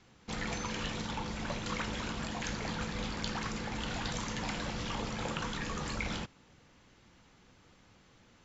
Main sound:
pump